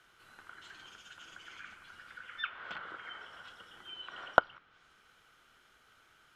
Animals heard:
Apapane, Iiwi, Red-billed Leiothrix